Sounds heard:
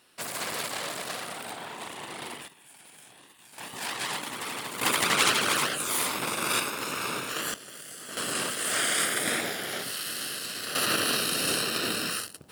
fire